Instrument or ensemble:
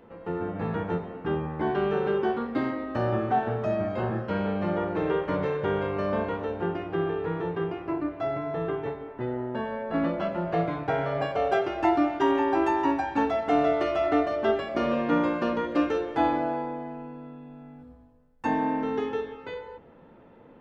solo piano